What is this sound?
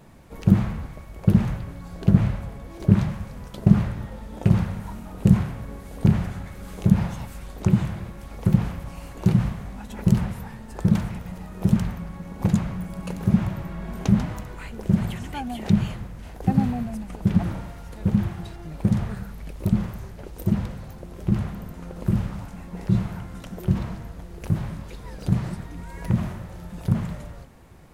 The full procession for Her Late Majesty, Queen Elizabeth II, as they march down the Long Walk towards Windsor Castle on 19th September 2022. Raw and unedited, including sounds of marching soldiers, trotting horses, a marching band, applause from the crowd, and distant cannon fire every minute. The vehicle carrying The Queen's coffin drives past at around 5:40, roughly 3 meters from the microphone.
An example of how you might credit is by putting this in the description/credits:
The sound was recorded using a "Zoom H6 (MS) recorder" on 19th September 2022.